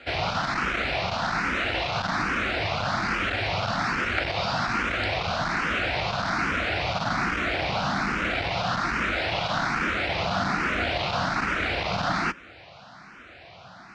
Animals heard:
Red-eyed Vireo